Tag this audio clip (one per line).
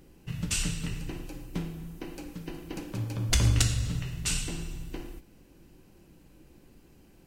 bongo
samples